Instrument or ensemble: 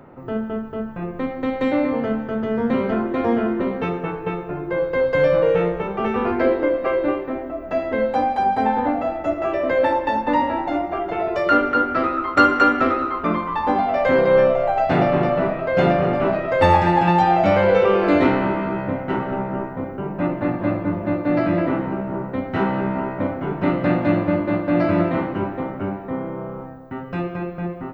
solo piano